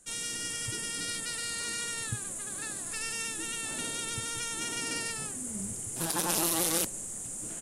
Mosquito and Fly
the sounds of a mosquito and flies on the window
fly, cheep, squeak